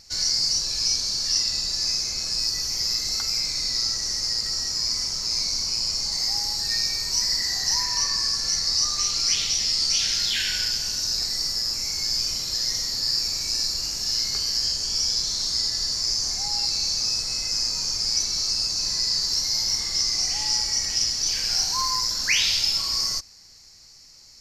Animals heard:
Black-faced Antthrush, Cinereous Mourner, Dusky-throated Antshrike, Fasciated Antshrike, Hauxwell's Thrush, Screaming Piha